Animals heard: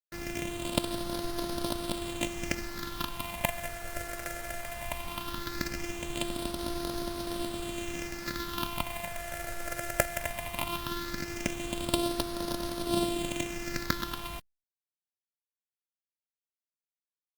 Iiwi, Omao, Red-billed Leiothrix